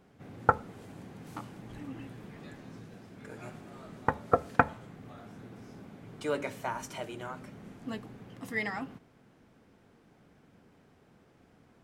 knocking on door
someone knocking on a door softly and then more intensely.
door, foley, knock, knocking